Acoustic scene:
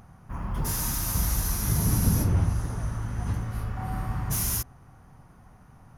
bus